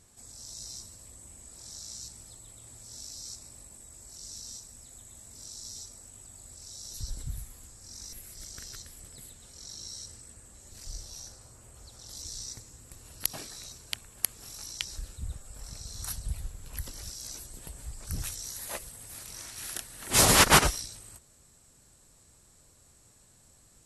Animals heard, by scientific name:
Neotibicen robinsonianus